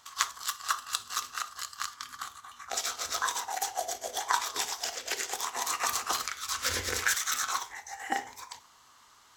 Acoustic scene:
restroom